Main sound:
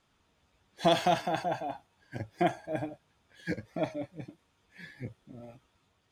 laughter